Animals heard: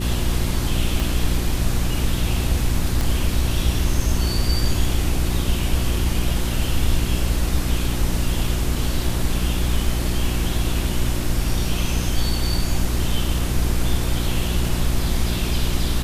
Black-throated Green Warbler, Ovenbird, Red-eyed Vireo